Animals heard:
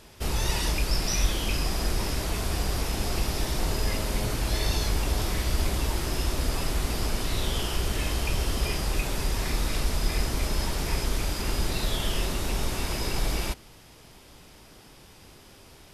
Tropical Kingbird, unidentified bird